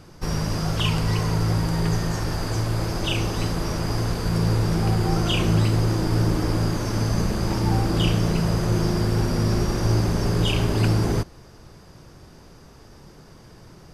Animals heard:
Boat-billed Flycatcher